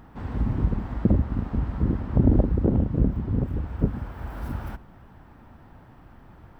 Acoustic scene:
street